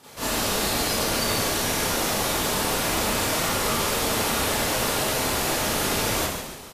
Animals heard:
Winter Wren